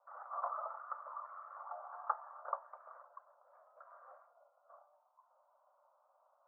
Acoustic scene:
kitchen